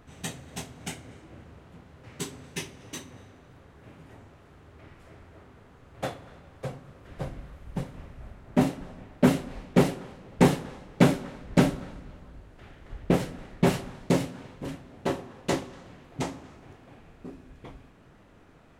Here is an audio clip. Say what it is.
Building Restoration Work in Progress 01
building, restoration, working